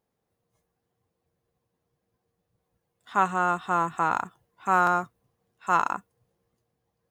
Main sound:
laughter